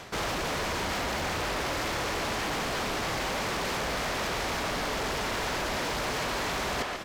Small Waterfall - (Pentalofos - Salonika) 21:33 30.04.12
A small waterfall in Galikos river, near Pentalofos Thessaloniki.
I used two recording modes, @ 90° and 120° angle on my ZOOM H2 Recorder.
I boosted the sample using Adobe Audition CS 5.5 "Masterig Effect".
Enjoy!
Water, Rilax, Waterfall, Ambient, Lake, River, Environment